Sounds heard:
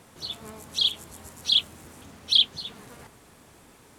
insect, wild animals, animal